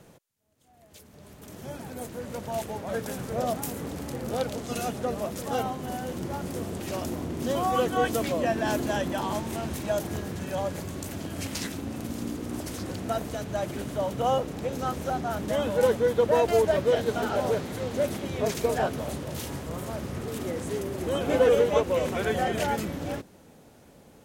South African University Ambience EXT [University of Johannesburg]